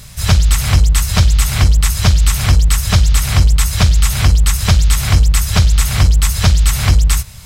This is my own composition. Made with free samples from the internet, made loops with it, and heavy processing through my mixer and guitaramp, and compressor.
loop, beat, techno, hard